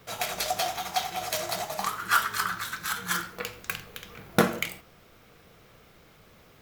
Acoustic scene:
restroom